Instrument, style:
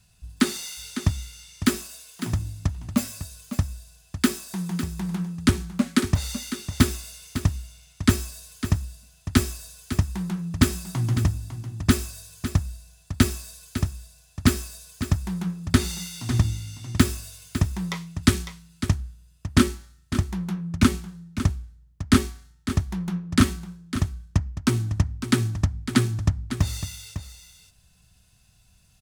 drum kit, rock